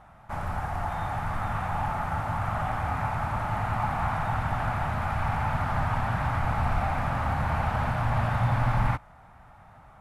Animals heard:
Blue Jay